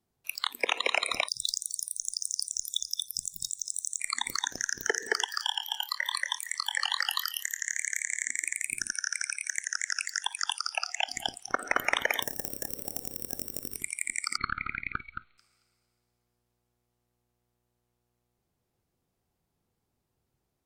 SCI-FI 5 (alien bug noise)
Noise Pattern that sounds like alien mouth or wierd bugs made by Korg electribe recorded on audacity.
noise, Sound-design, Machine, science, alien, lab, Synthetic, Space, Factory, Sci-Fi, Strange